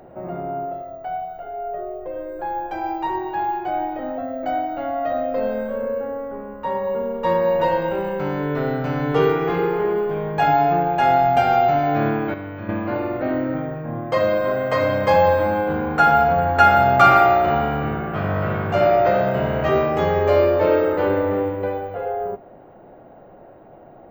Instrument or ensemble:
solo piano